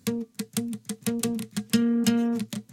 Sympatheque Guit B 7
jazz, music, jazzy
music, jazzy, jazz